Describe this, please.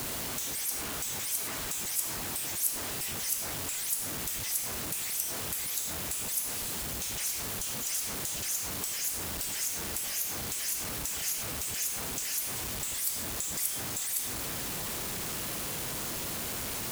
Knife Sharpening
Recoreded with Zoom H6 XY Mic. Edited in Pro Tools.
A knife is being sharpened.
knife, sharpen, sharpening, blade